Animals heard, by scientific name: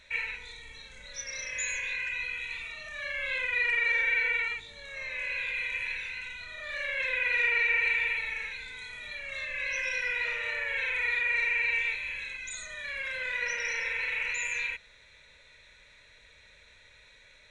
Adenomera diptyx, Physalaemus albonotatus